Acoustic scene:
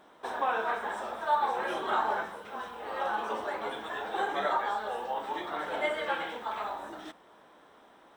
crowded indoor